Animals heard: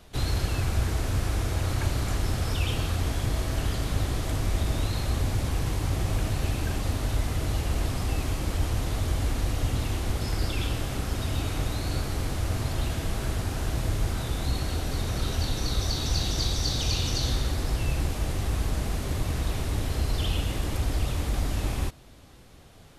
Eastern Wood-Pewee, Ovenbird, Red-eyed Vireo